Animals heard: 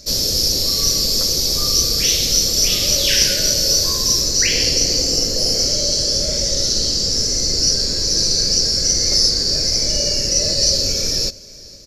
Cinereous Mourner, Dusky-capped Greenlet, Dusky-throated Antshrike, Plumbeous Pigeon, Screaming Piha, Wing-barred Piprites, unidentified bird